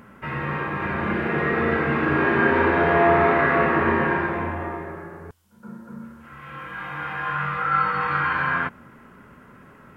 A reel of bowed cymbal sounds for the Morphagene.